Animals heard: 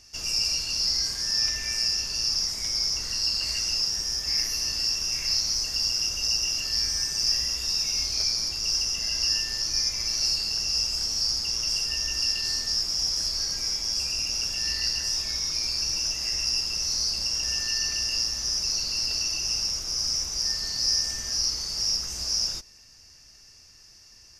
Gray Antbird, Hauxwell's Thrush, Little Tinamou